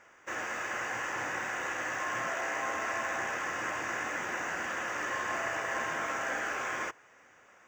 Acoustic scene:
subway